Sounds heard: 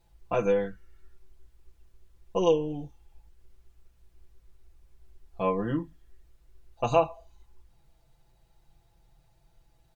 laughter, human voice